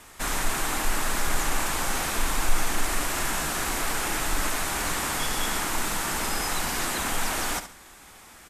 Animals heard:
American Pipit, White-crowned Sparrow